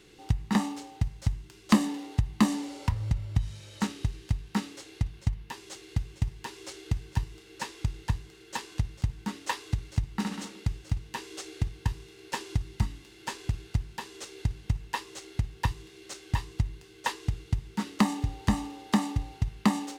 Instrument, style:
drum kit, latin